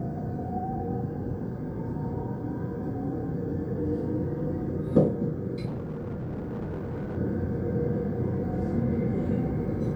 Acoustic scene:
subway